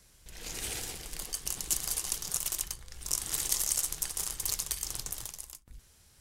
14.2-basura-cayendo
This is a foley of trash falling to the ground it was done with detergent on a bowl, this foley is for a college project.
foley, sand, drop, fall, trash